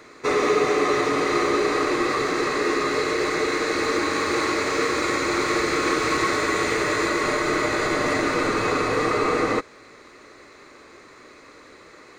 passing ghost2
noise weird strange fright spooky horror scary creepy haunted phantom ghost sinister
haunted, weird, noise, creepy, ghost, spooky, scary, strange, sinister, horror